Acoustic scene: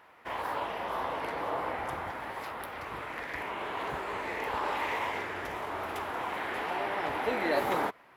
residential area